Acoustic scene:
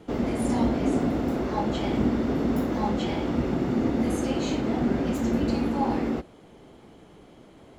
subway